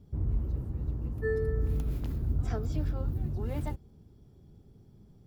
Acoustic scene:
car